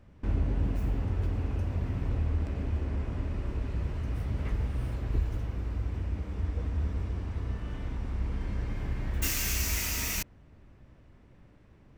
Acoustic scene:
bus